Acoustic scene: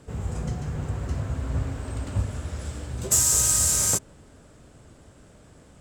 bus